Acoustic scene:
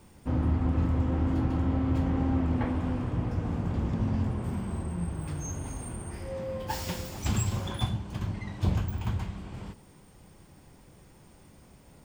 bus